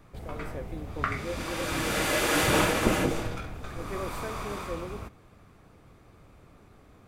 waves people talking portuguese
Recorded in Foz, Porto. It feels like people talking in the stomach of a whale.
ambient, conversation, people, waves